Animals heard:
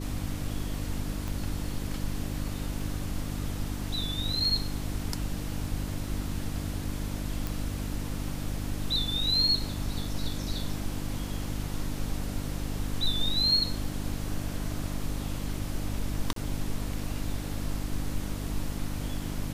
Blue-headed Vireo, Eastern Wood pewee, Ovenbird